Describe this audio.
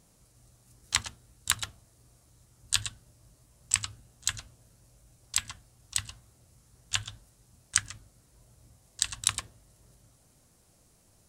Mechanical Keyboard Typing Cherry Blue Switches
This is pressing keys on my HyperX FPS keyboard with cherry blue mechanical switches. Recorded with a lapel microphone and a phone.